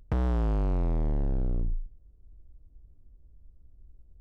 Synthesiser bass one shot!